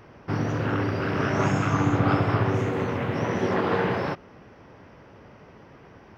an airplane passes + Swift screeching. Senn MKH60+MKH30 into FR2LE